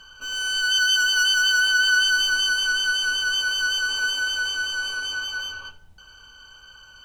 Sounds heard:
bowed string instrument, musical instrument, music